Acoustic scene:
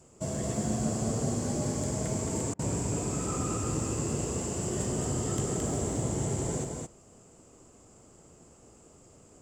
subway